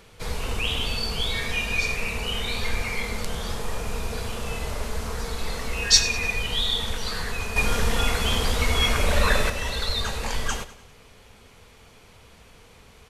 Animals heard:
Hawaii Amakihi, Red-billed Leiothrix